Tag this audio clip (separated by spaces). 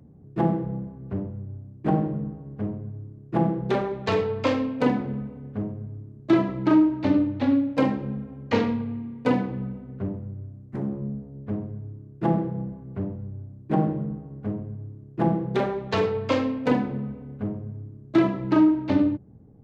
music short glockenspiel strings sneaky cartoon plucked Pizzicato song mischief mischievous